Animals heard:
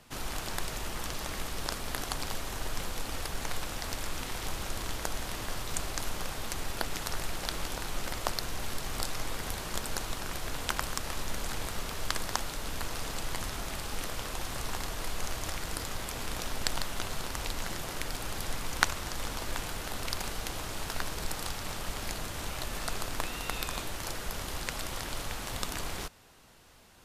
Blue Jay